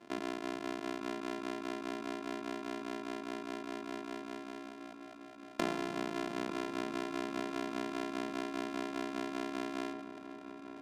Deep bell
Several hits on a wok pan lid produced these low pitched metallic rings that were interesting to me. I used a soft foam insulation piece to hit the lid and recorded it with a Zoom H5.
bass, bell, deep, gong, hit, low, metal, metallic, percussion